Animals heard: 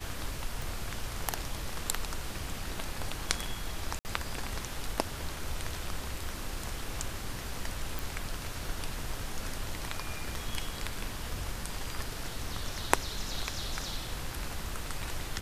Hermit Thrush, Ovenbird